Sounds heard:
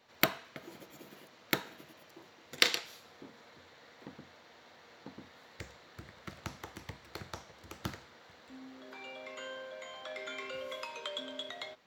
keyboard typing, phone ringing